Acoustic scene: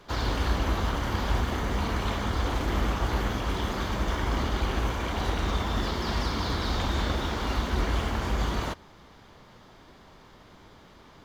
park